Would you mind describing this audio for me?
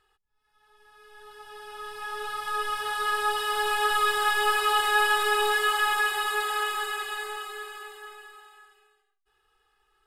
Redemption Choir
Pad sound, with an airy choir type feel to it.